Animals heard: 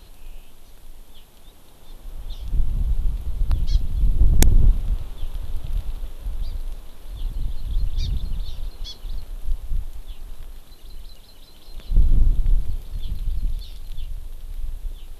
Hawaii Amakihi